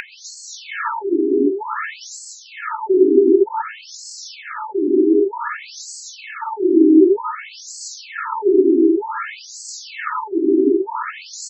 crowd int medium restaurant gallery museum theatre lobby active echo
restaurant, gallery, int, medium, theatre, echo, China, crowd, museum, active, lobby